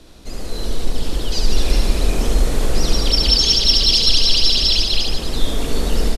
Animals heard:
Eurasian Skylark, Hawaii Amakihi